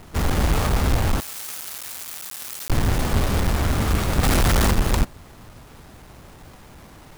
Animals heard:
Canada Goose